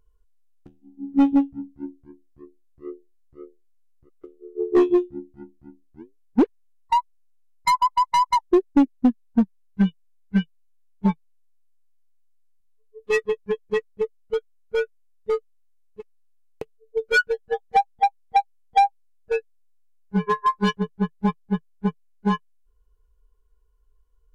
Third Bird Synth 04
Alien birds warbling.